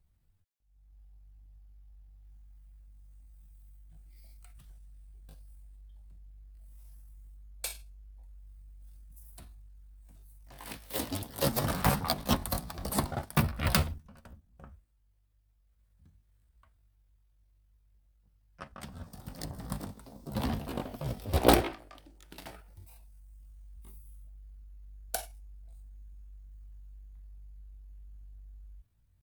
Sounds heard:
door open close, light switch